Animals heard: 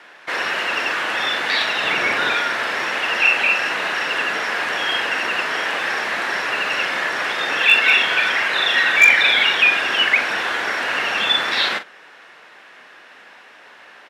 White-browed Robin-Chat